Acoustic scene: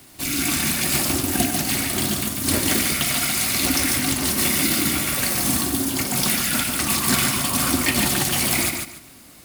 kitchen